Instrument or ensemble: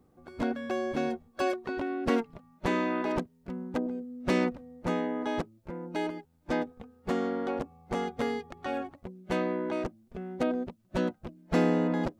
acoustic guitar